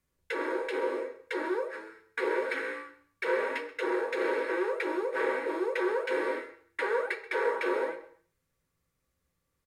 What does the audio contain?
broken toy
a recording using the edirol r-09 of my little boy's musical toy running on very low batteries! some great noises...
toy, broken, childs